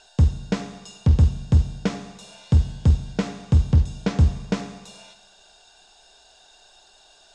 fat beat 2
Just a simple beat i recorded live then fixed up in the demo version of Fl
deep, free, garage, drums, cool, kit, sound, snare, bass, beats, heavy, beat